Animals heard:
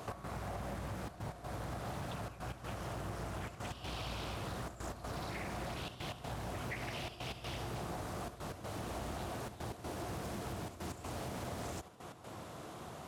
European Starling, Red-winged Blackbird